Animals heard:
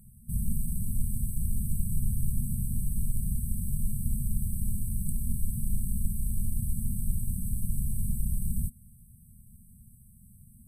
Black-throated Blue Warbler, Blue-headed Vireo